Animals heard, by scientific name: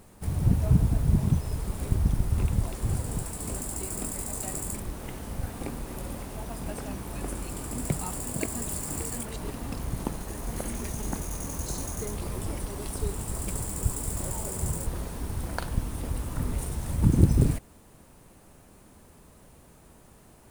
Chorthippus biguttulus